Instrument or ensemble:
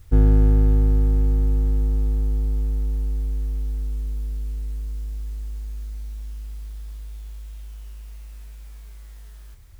fm piano